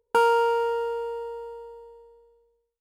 Sampling of my electro acoustic guitar Sherwood SH887 three octaves and five velocity levels